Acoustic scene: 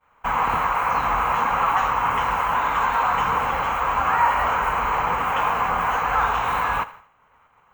park